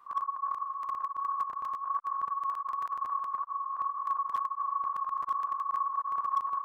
population noise 1
Like the tags say: blips and pops in a very reverby space. It is made with Pd.